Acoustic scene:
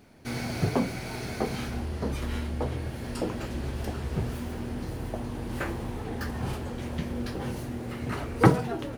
cafe